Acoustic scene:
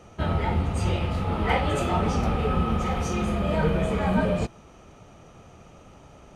subway